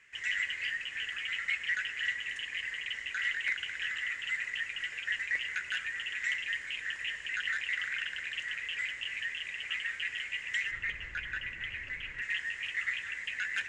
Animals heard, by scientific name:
Boana bischoffi, Sphaenorhynchus surdus